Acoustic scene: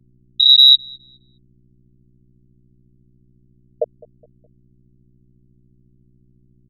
subway station